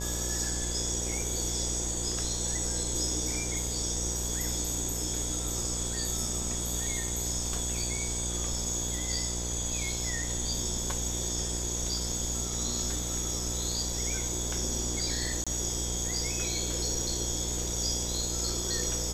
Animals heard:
Black-billed Thrush, Buckley's Forest-Falcon, Long-billed Woodcreeper, unidentified bird